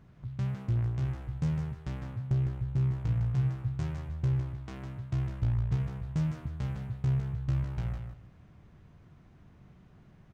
This is a sequence made from a bass stab that came from a Future Music Sound CD (free rights) then effected in free tracker program, Jeskola Buzz. Recorded at C2 44kh stereo ~ Enjoy :)